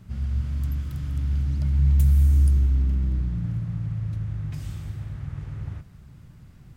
The sound of a tyre / tire being filled with compressed air. Mics were resting on the ground next to the tyre. Quite a lot of other car noises in the background unfortunately. I'll have to go back late one night and do it right. Recording chain: Panasonic WM61A (microphones) - Edirol R09HR (digital recorder).